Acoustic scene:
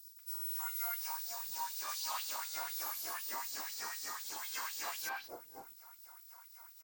elevator